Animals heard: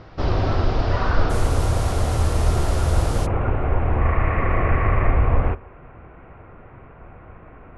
Red-bellied Woodpecker, unidentified bird